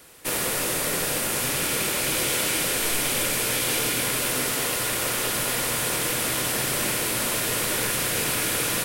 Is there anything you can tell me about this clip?
Dyson Hand Dryer
Dyson Commercial Bathroom Hand Dryer.
Bathroom, Blower, Dryer